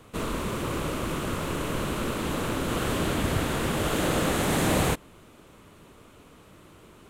At the Beach of Ubatuba in Brasil.
shore, wave, seaside, ocean, binaural, field-recording, coast, coastline, beach, waves, water, sea